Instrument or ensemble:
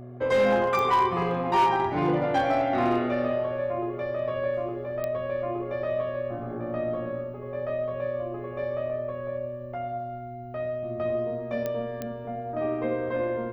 solo piano